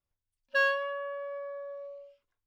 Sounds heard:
wind instrument and woodwind instrument, musical instrument, music